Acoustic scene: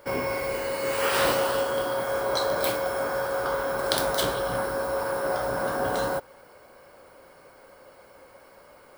elevator